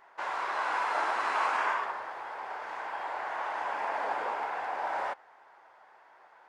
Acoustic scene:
street